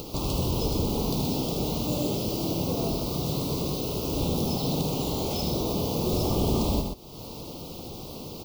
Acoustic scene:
park